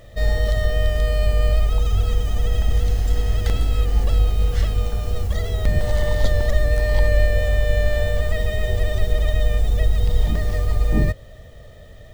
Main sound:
mosquito